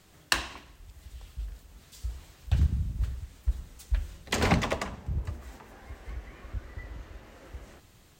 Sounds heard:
footsteps, window open close